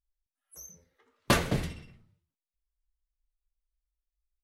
door squeaking 01
door squeaking. Horror suspence like squeak
creak, door, foley, horror, open, soundeffect, squeak, squeaky, suspense, thriller, wood